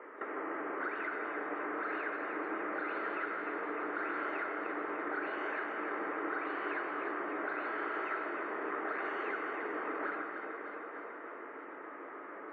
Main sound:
slide rail